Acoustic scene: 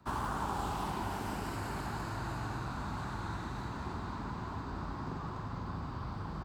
street